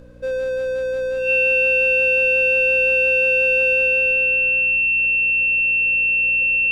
Fantasy C Hi Long
Part of my sampled Casio VL-Tone VL-1 collectionfantasy preset in high C long hold. Classic electronica of the Human League 'Dare' era
vl-tone, league, sample, human, fantasy, synth, vintage, casio, vl-1